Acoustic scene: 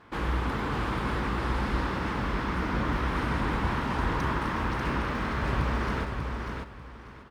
street